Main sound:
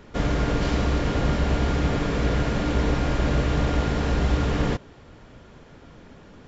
fan